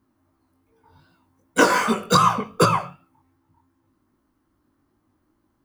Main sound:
cough